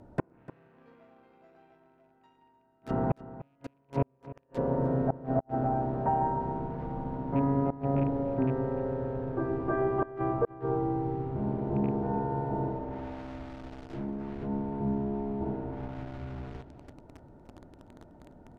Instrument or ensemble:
solo piano